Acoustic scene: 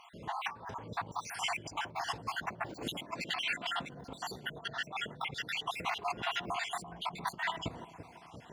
cafe